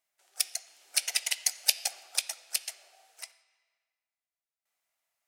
Short quick snips with metal scissors.
Recordists Peter Brucker / recorded 4/15/2018 / condenser microphone / scissors
metal, office, scissors, short, supplies